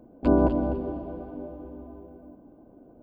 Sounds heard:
organ, keyboard (musical), musical instrument, music